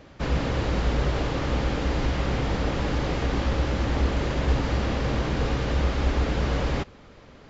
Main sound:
fan